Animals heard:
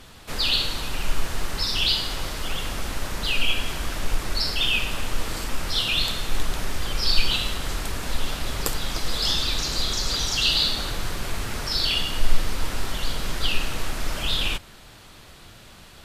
Ovenbird, Red-eyed Vireo